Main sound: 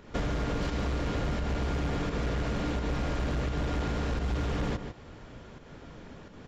fan